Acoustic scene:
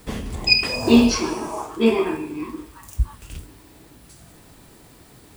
elevator